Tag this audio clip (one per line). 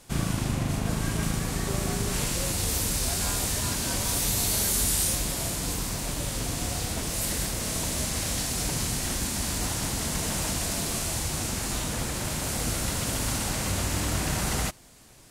medium
station
traffic
Africa
Uganda
city
gas
slow
crowd